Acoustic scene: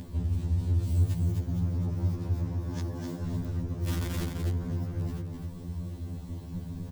car